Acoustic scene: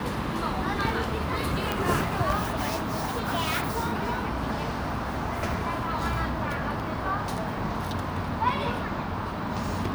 park